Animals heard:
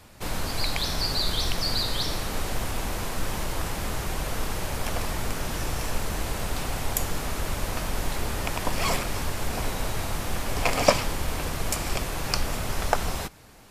Common Yellowthroat